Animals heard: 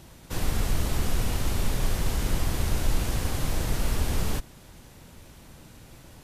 Blue Jay